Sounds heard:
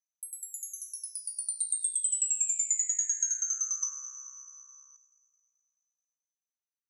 chime, bell